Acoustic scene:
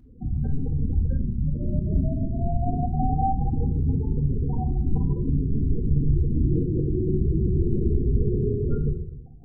subway